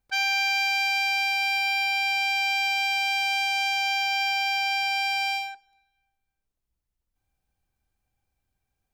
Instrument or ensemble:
accordion